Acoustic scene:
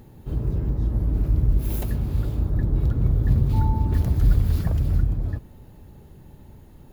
car